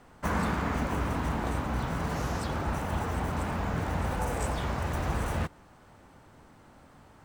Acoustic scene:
street